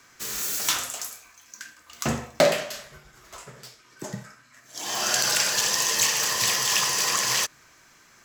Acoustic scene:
restroom